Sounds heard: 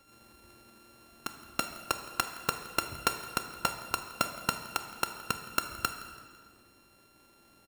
clapping, hands